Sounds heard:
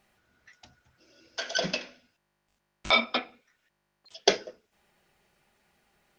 cutlery dishes, microwave